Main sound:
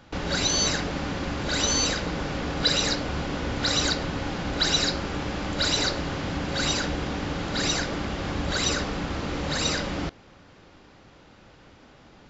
slide rail